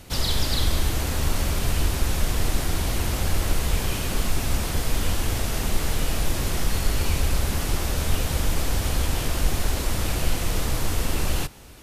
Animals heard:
Ovenbird, Red-eyed Vireo